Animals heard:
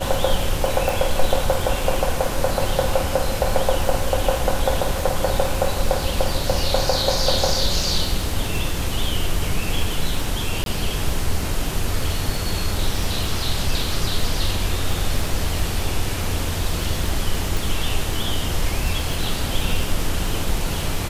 American Robin, Black-throated Green Warbler, Ovenbird, Red-eyed Vireo, Yellow-bellied Sapsucker